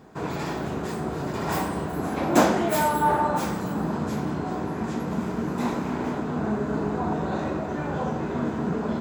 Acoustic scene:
restaurant